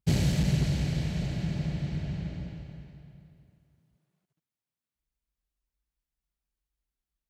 Plasma - Lazer Pistol Gun Shot 1
Sig Sauer P226 9mm gun shot altered to sound like a lazer/plasma pistol.